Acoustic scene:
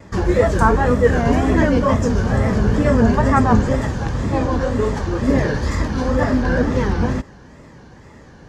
bus